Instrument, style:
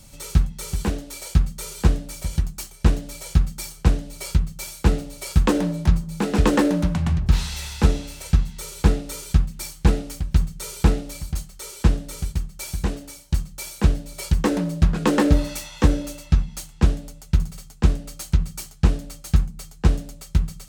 drum kit, dance